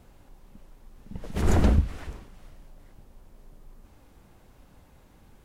Another sound of jumping into bed